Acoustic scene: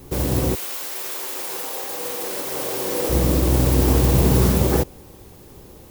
elevator